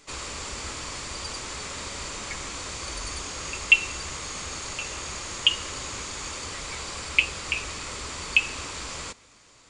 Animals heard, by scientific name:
Sphaenorhynchus surdus